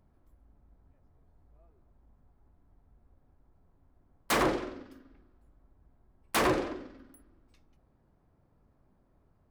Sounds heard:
gunshot and gunfire, explosion